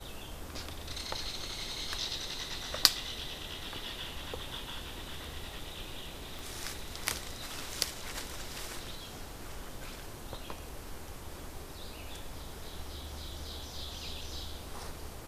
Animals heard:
Belted Kingfisher, Ovenbird, Red-eyed Vireo